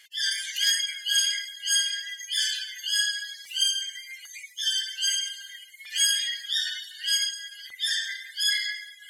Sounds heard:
bird, wild animals, animal